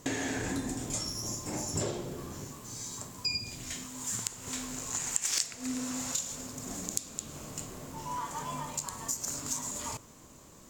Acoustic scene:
elevator